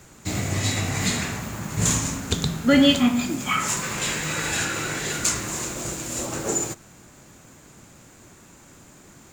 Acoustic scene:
elevator